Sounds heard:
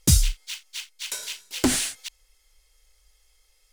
drum kit, percussion, musical instrument, music